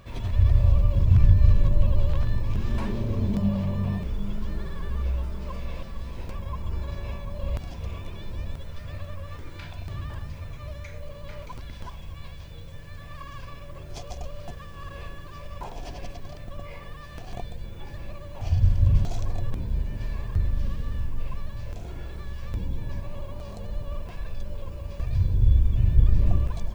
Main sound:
mosquito